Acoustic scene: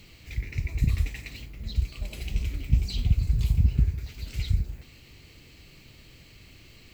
park